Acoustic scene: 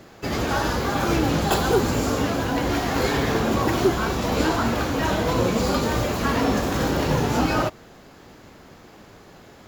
restaurant